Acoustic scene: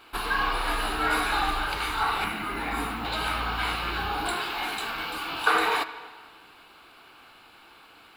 crowded indoor